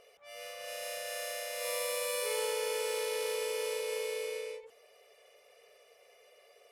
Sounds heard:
harmonica, musical instrument, music